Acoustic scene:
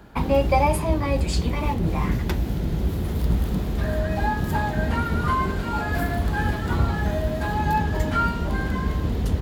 subway